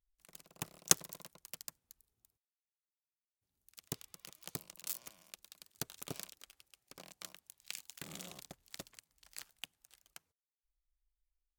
Ice sheet about 8mm thick being slowly stepped on to give a cracking and creaking noise. Applied 25Hz high pass filter, no limiting or normalizing.
Rode M3 > Marantz PMD-661